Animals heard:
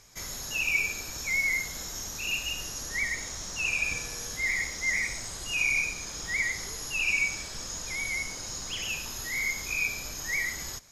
Amazonian Motmot, Cinereous Tinamou, Hauxwell's Thrush